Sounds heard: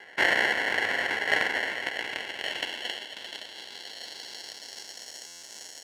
shatter, glass